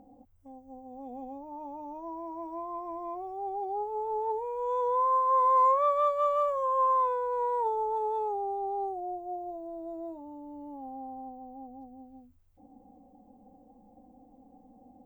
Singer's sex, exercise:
male, scales